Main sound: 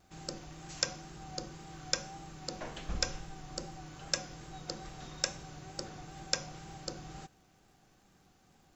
valve